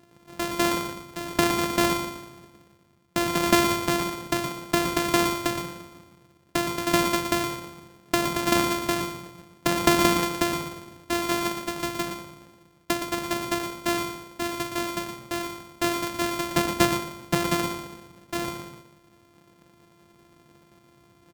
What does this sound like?
Hitting a metal vent with claves.